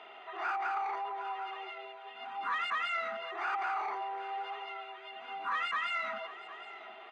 ringtone trippy cats
Trippy cats ringtone sound made from my 4 cat's meows.
trippy, cats